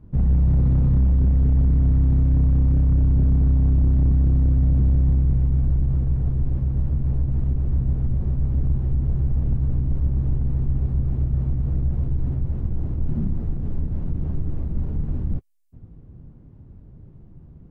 pre-recorded organ sounds run through a SABA television at high volume; recorded with peak and processed in Ableton Live